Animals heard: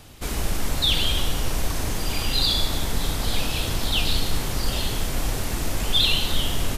Blue-headed Vireo, Ovenbird